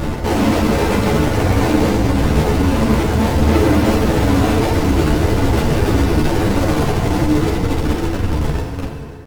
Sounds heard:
thunder, thunderstorm